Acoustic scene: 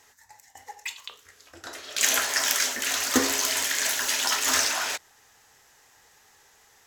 restroom